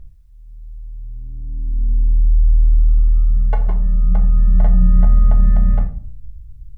Creative Sounddesigns and Soundscapes made of my own Samples.
Sounds were manipulated and combined in very different ways.
Enjoy :)
Ambient, Atmosphere, Counter, Creepy, Dark, Deep, Drone, Geiger, Geigercounter, Noise, Nuclear, Radioactive, Scary, Sci-Fi, Sound-Effect, Soundscape